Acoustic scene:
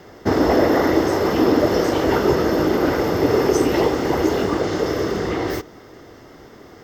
subway